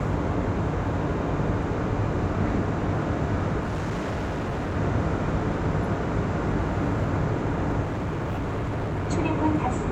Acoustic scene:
subway